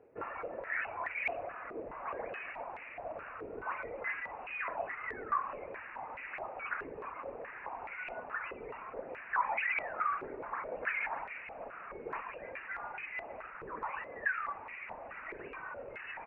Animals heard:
Black-capped Chickadee, Blue-headed Vireo, Eastern Wood pewee, Hermit Thrush, Ovenbird